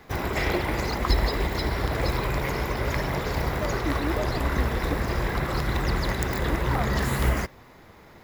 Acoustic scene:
park